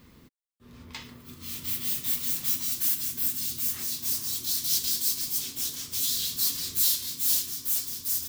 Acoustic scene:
restroom